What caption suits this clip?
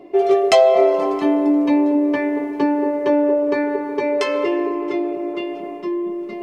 Wilder Wind Chimes
The sound of wind chimes or breaking glass. 130 BPM. Made with two of HBSamples loops from:
atmos, ambient, wind-chimes, electronic, ambience, background, atmosphere, background-sound, soundscape, atmo, 130bpm, windchimes